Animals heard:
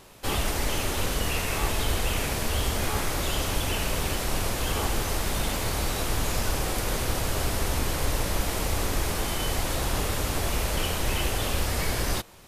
American Robin